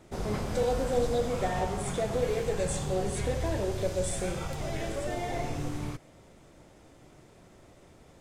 Praça do cinema / Square in Cachoeira
Longitude: - 38.96283835
Latitude: - 12.60519605
Elevação: 9 m
Local: Praça do Cinema
Bairro: Centro
Data: 10\06\16
Hora: 09:59 PM
Descrição: Som ambiente da praça
Gravador: Sony D50
Tags (palavras-chave): Cachoeira pra do Cinema Ambiente
Duração: 01:45
Autor: Gilmário e Wesley
brasil, cachoeira